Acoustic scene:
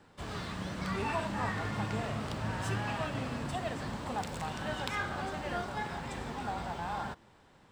residential area